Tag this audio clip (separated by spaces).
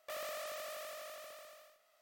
retro weapon arcade shooting video-game 8bit laser shot videogame spaceship shoot cartoon nintendo game games beam gun